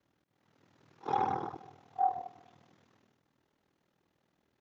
Sonido de apagar una mecha.